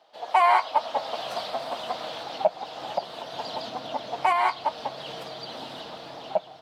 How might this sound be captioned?
a mix of several chickens and a roster
BWWACK, chickens, pultry